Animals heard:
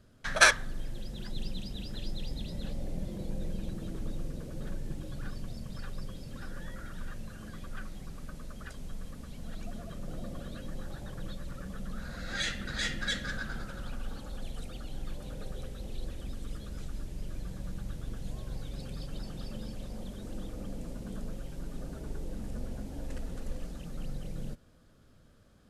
Erckel's Francolin, Hawaii Amakihi, House Finch